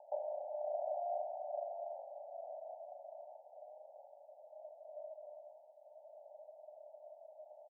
Medium-heavy spaceship fly-by
Sound of a medium-heavy spaceship flying by. Made with Serum, HOFA MS-Pan and Tritik Krush.
I uploaded the source material before panning and distortion as well, so you can build your own fly-by. If you want the same distortion settings, just use the init patch in Krush and turn up the Drive to about 60% and Crush to 30%, adjust to taste.
spaceship, exhaust, fly-by, drone, hover, futuristic, engine, sounddesign, medium-heavy, sound-design, alien, future, space, sci-fi, fly